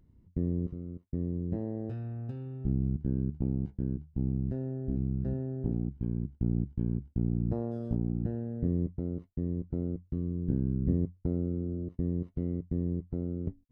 Song3 BASS Fa 4:4 80bpms
80, Bass, Chord, Fa, HearHear, beat, blues, bpm, loop, rythm